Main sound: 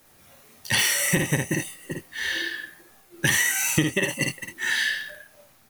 laughter